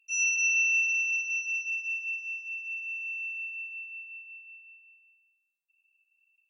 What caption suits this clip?
A nice crisp sound, rather high-pitched.
bell, bowl, meditation, zazen, zen